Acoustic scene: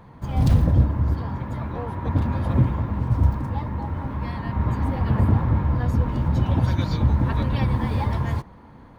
car